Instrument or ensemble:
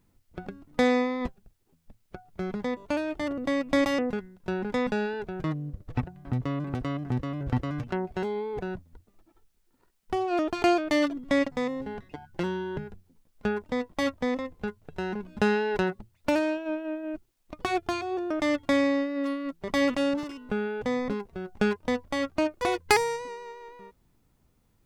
acoustic guitar